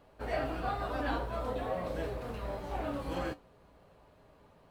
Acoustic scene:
cafe